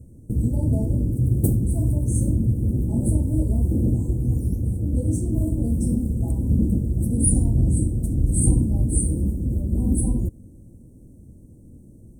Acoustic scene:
subway